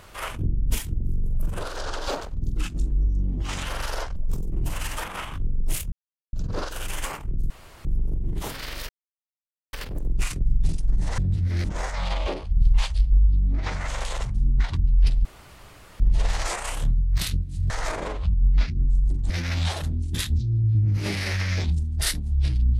Morph Neuro Bass
Generic bass processed with foley using Zynaptiq Morph 2, and then resampled and sent through that again, but with a timestretched version of itself.